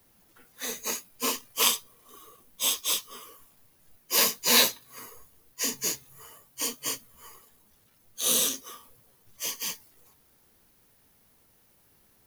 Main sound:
sniff